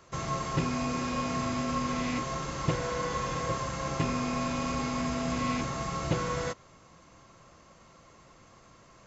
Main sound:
slide rail